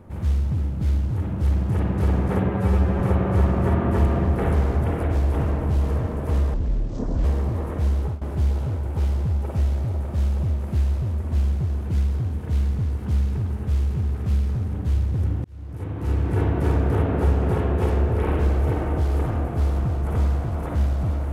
Underwater DFAM
Part of assortment of sounds made with my modular synth and effects.
rhytmic, analog, dfam, moog, percussion